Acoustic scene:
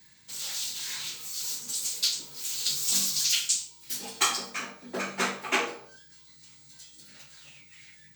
restroom